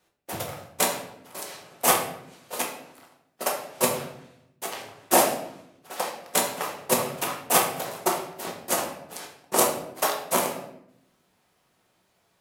FX Footsteps Gravel01
walk, walking, step, footstep, steps, footsteps, foot, foley, shoe, feet